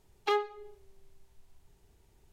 violin spiccato G#3
spiccato, violin